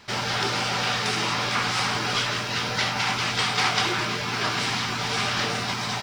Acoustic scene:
restroom